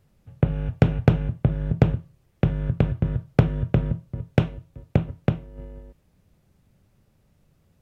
You can get some surprisingly cool sounds just from touching a stereo minijack with your fingers. It was hooked up to an amplifier, and the output from the speakers was recorded on my minidisc with a small mic. This is a long sample but there is a lot of variation in the sounds, have a look around. Mono.